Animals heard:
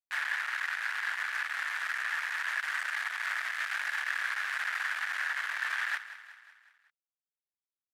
unidentified bird